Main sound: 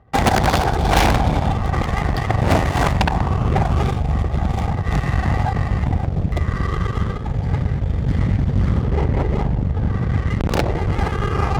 mosquito